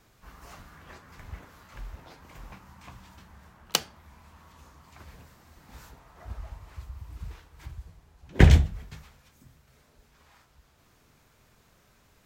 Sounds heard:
door open close, footsteps, light switch